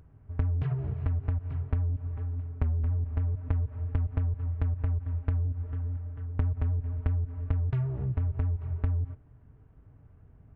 boom bass loop 135 1
acid, bass, bassline, booming, buzz, dub, electro, loop